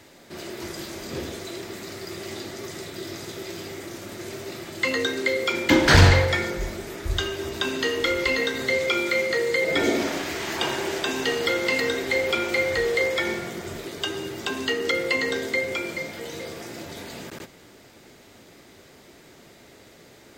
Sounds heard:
door open close, phone ringing, running water, toilet flushing